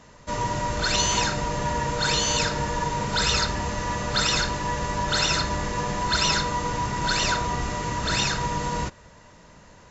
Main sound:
slide rail